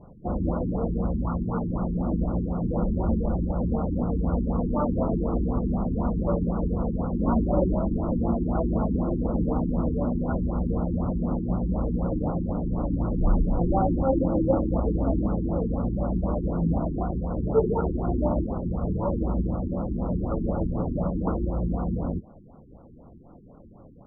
crowd waitingarea bus station
bus station in Varadero, Cuba. spanish and other tourist walla
area, bus, crowd, cuba, station, waiting